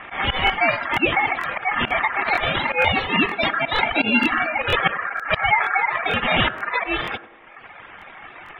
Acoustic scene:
residential area